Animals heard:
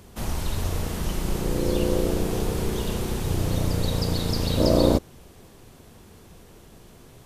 Ovenbird, Red-eyed Vireo